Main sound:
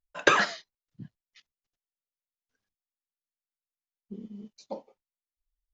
cough